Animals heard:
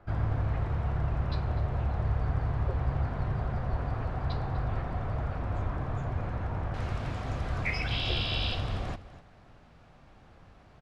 Red-winged Blackbird